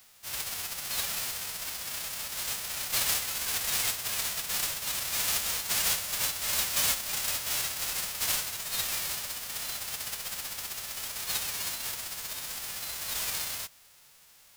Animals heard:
Rufous Chatterer, White-browed Sparrow-Weaver